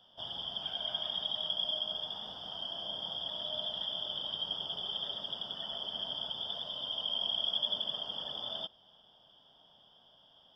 Boreal Chorus Frog
I recorded this from my bedroom window at night. There were cars going by on the road so I tried to filter those sounds out. It's pretty hard to pull this off.
Hope it sounds good!
Sony Cybershot Camera
Audacity (editing)
Frogs, summer, ambiance, animals, nature, field-recording, night